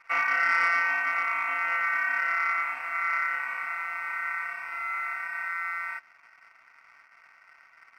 A recording of a deep, low frequency bell.